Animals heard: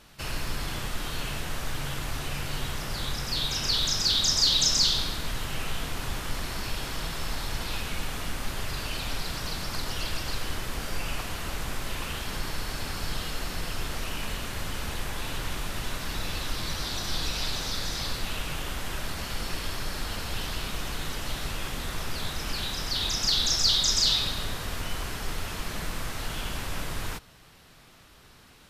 Ovenbird, Pine Warbler, Red-eyed Vireo